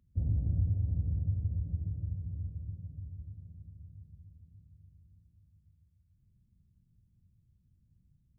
Atomic Bomb
Huge kick/explosion like sound..
Bomb, Explosion, Atomic, Huge, end, Low, Atom, Bassdrum, Kick, Reverb, cinematic